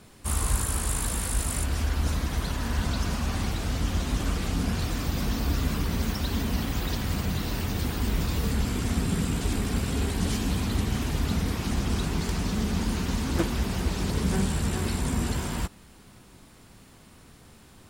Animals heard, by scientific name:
Tettigonia cantans